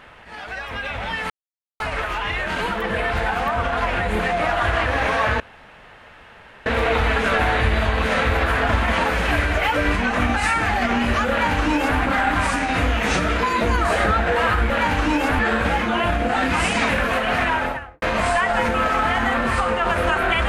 This sound was recorded with an Olympus WS 550-M and it's the ambient sound of a Saturday night during the Acústica Festival which is made every year in our city, Figueres.